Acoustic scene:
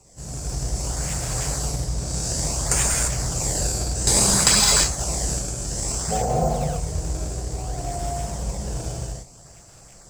restaurant